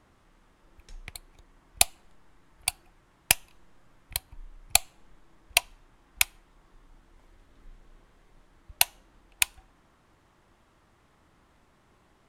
swihtches de luz electricas on off
on
off encendido apagado de interruptores de bombillos
button, click, hi-tech, off, press, switch